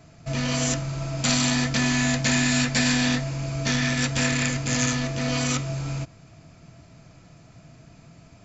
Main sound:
slide rail